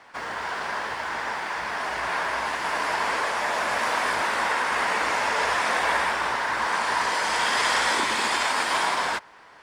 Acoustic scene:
street